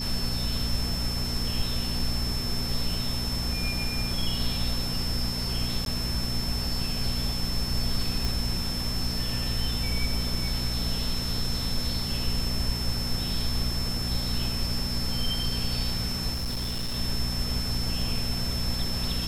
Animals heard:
Black-throated Green Warbler, Hermit Thrush, Ovenbird, Red-eyed Vireo